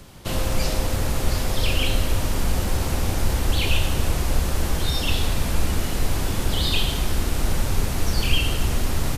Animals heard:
Red-eyed Vireo